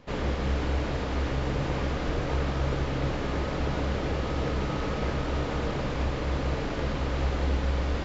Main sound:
fan